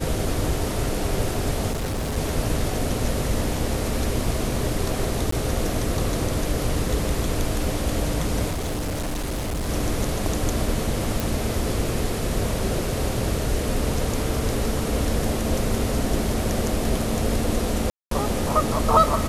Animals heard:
Canada Goose